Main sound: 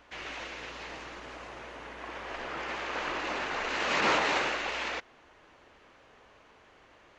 waves